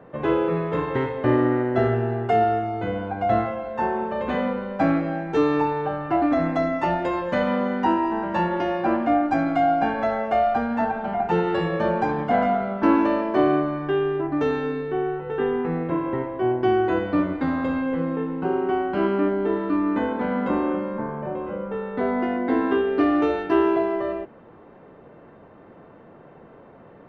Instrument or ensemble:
solo piano